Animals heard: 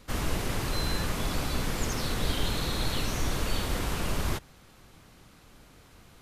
Mountain Chickadee, Western Tanager